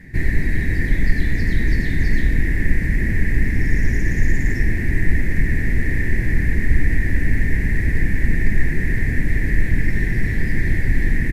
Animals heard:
Black-throated Green Warbler, Northern Parula, Ovenbird, Winter Wren